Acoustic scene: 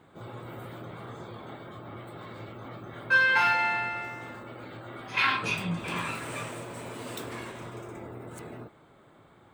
elevator